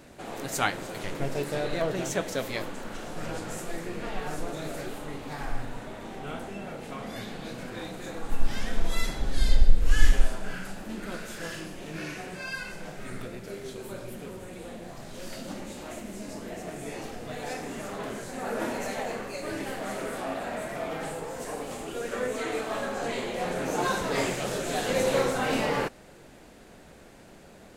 Walking in and around busy exhibition in Tate Britain
Gallery, Footsteps, Ambience, Art